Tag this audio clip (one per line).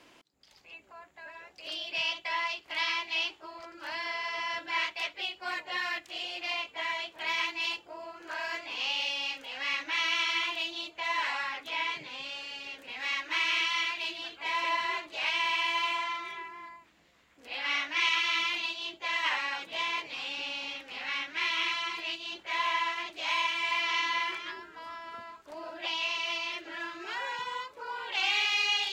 amazon
brasil
brazil
caiapo
chant
female-voices
field-recording
indian
indio
kayapo
music
native-indian
rainforest
ritual
tribal
tribe
tribo
voice